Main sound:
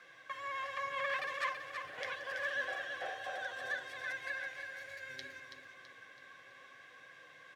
mosquito